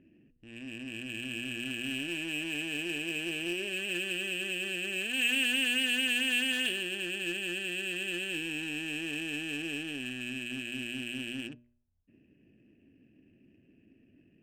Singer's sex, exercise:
male, arpeggios